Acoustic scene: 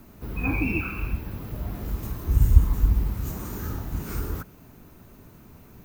residential area